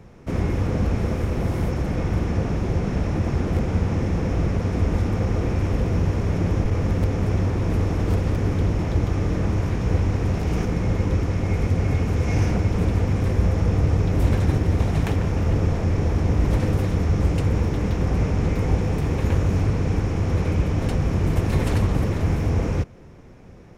Inside an empty carriage E of Grand Central Train Service from Kings Cross to Mirfield. Some pips and distortion areas removed using adobe sound booth. Recorded on a Zoom i6 with an iPhone 5
Central-Grand, Carriage, Train